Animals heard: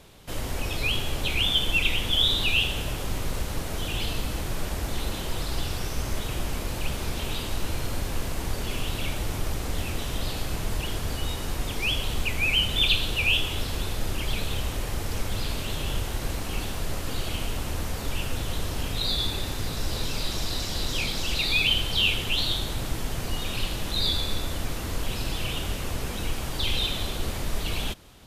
Black-throated Blue Warbler, Blue-headed Vireo, Eastern Wood pewee, Ovenbird, Red-eyed Vireo, Scarlet Tanager